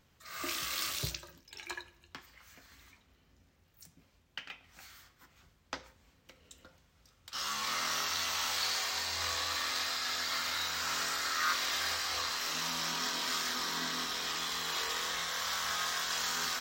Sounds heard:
running water